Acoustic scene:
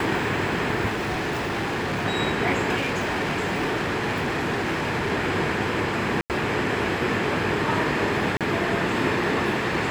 subway station